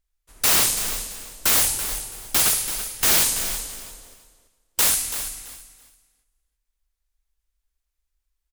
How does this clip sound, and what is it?
Sounds like a tazer, Or someone getting an electricshock!
Enjoy!